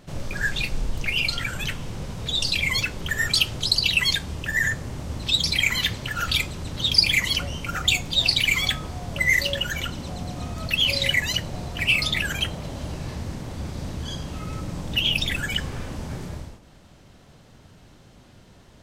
Song of a Magpie Shrike. Recorded with a Zoom H2.
aviary, bird, birds, exotic, field-recording, shrike, tropical, zoo